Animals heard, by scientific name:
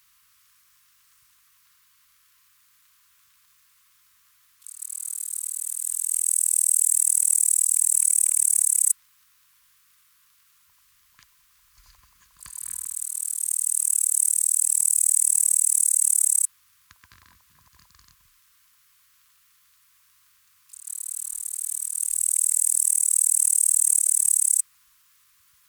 Tettigonia cantans